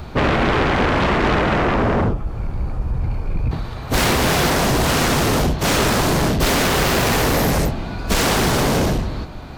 Sound of Hot Air Ballon gas torch